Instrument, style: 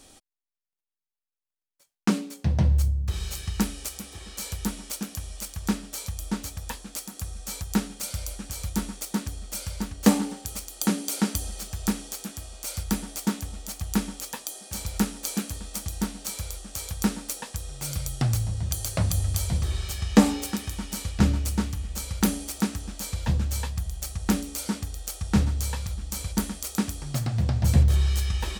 drum kit, jazz